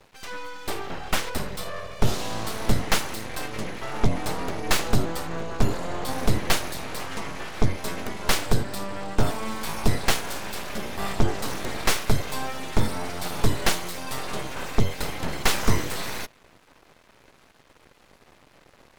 Bewitched - Dark Hip Hop Music
This is a hip hop beat with a dark twist. Would work great for cinematic use in a horror or action film to build tension and the feelin of horror! Created in FL Studio
background, hip, hop, beat, rainy, scary, dance-music, RB, thunder, music, dance, dark, rap